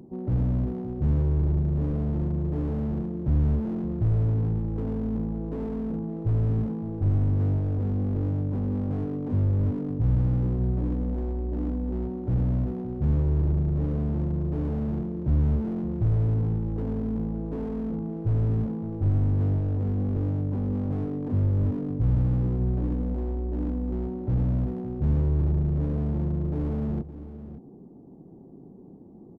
Dark loops 054 simple mix version 1 80 bpm
80bpm, bpm, loops